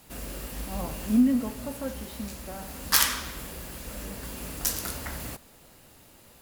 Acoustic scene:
restaurant